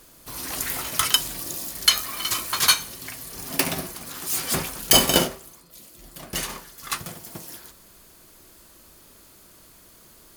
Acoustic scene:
kitchen